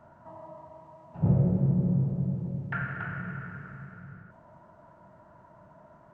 Porte cachot+prison
Here is a jail (vintage) soundscap that i made for a puppet show....sounds are recording with a yham C24 & a SP B01 ....layered and edited in ableton live